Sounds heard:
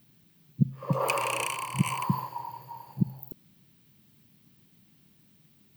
breathing, respiratory sounds